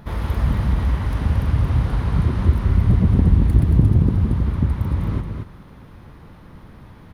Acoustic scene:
street